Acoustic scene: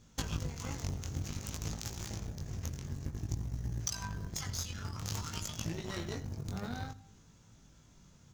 car